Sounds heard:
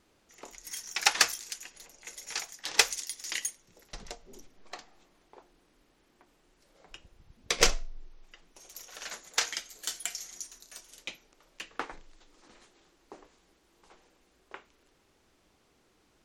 door open close, footsteps, keychain